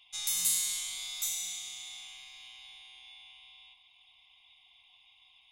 Clang group short 1
A metal spring hit with a metal rod, recorded in xy with rode nt-5s on Marantz 661. Hit repeatedly
Metal-spring, discordant, untuned-percussion